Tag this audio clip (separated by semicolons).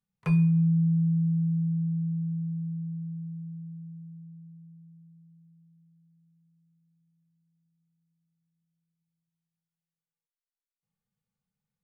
chimes; bell; keyboard; celesta